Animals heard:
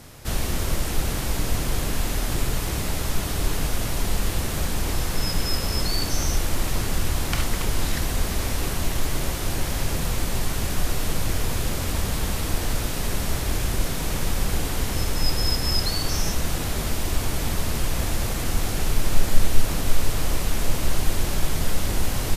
Black-throated Green Warbler